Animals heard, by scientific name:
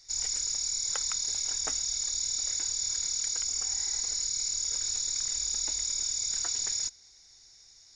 Boana albopunctata